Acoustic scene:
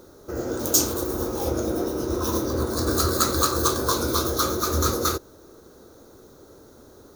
restroom